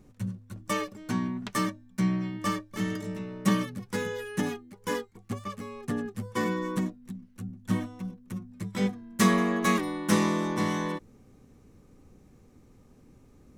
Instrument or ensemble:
acoustic guitar